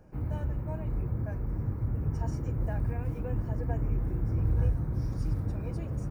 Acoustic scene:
car